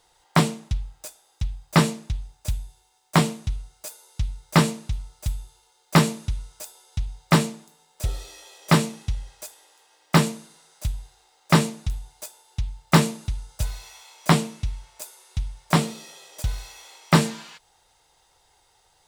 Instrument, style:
drum kit, rock